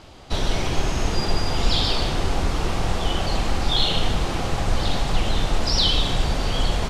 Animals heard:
Black-throated Green Warbler, Blue-headed Vireo, Red-eyed Vireo